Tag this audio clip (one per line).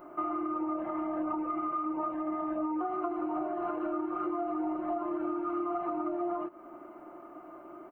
Synth
Logic
Sculpture